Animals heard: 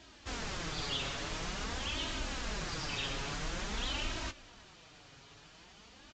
Red-eyed Vireo